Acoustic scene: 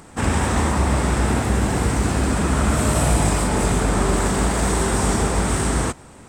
street